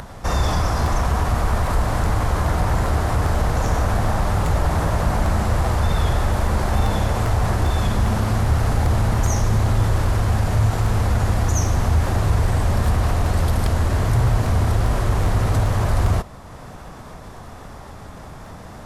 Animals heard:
Blue Jay, Eastern Kingbird